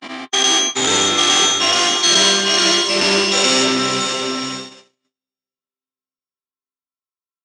Tacks Interlude
glockenspiel, jingle, short, accordion, motif, melody, adventure, guitar, tack, kids, interlude, music